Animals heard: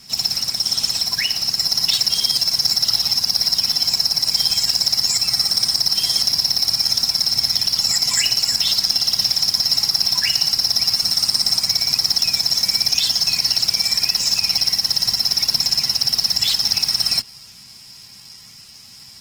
D'Arnaud's Barbet, Klaas's Cuckoo